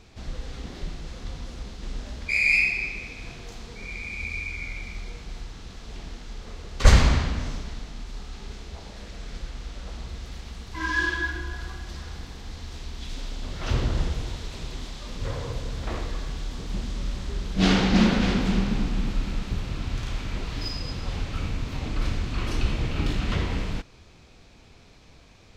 Steam Train, pulling out of Pickering Station, UK (different one to Steam Train 1)
Recorded binaurally, using a home-made set made from Primo EM172 capsules into a Zoom H2.n recorder.
More information here: